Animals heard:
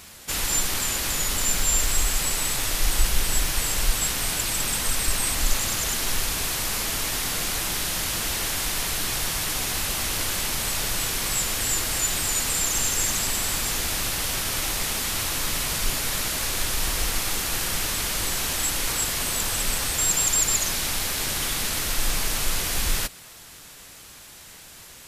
Golden-crowned Kinglet